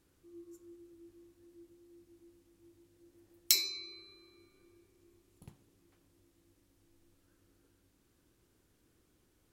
sounding of a metal gong, various approaches